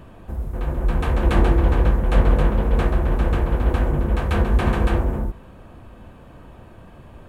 Lasiruutu resonoi, lasi tärisee / Window, glass pane, resonating, low frequence rumble, rattle, a close sound
Ikkuna kolisee, helisee, lasi tärisee, resonoi, matalaa jyminää. Lähiääni.
Äänitetty / Rec: Analoginen nauha / Analog tape
Paikka/Place: Suomi / Finland / Yle / Tehostearkisto / Soundfx-archive
Aika/Date: 1980-luku / 1980s